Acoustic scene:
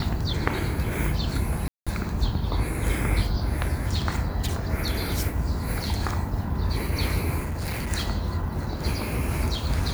park